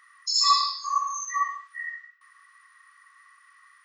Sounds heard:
chirp and tweet, bird vocalization and bird call and bird song, bird, wild animals, animal